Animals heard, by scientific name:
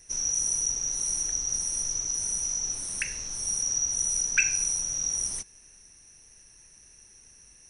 Leptodactylus podicipinus